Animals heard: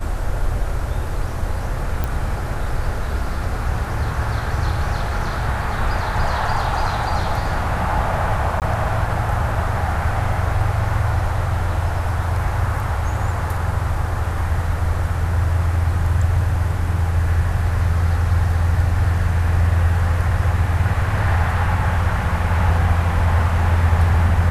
Ovenbird